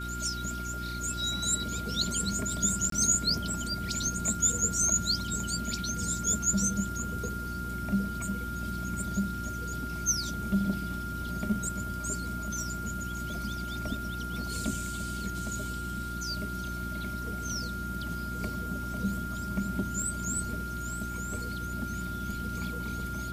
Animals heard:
Red-cheeked Cordonbleu